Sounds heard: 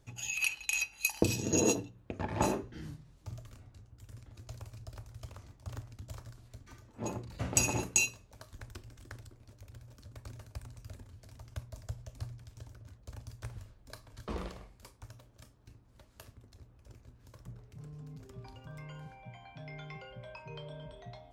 cutlery dishes, keyboard typing, phone ringing